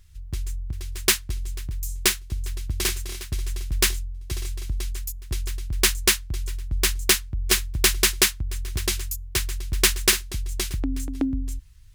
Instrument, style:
drum kit, latin